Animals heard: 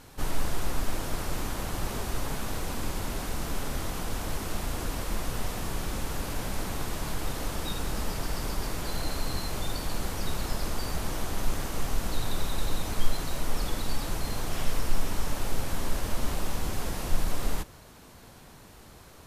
Winter Wren